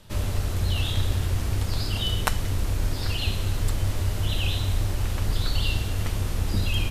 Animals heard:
Red-eyed Vireo